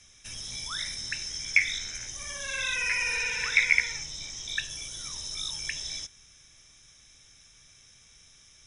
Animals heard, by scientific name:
Leptodactylus fuscus, Leptodactylus podicipinus, Physalaemus albonotatus, Pithecopus azureus